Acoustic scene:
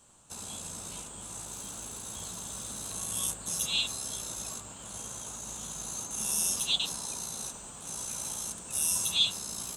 park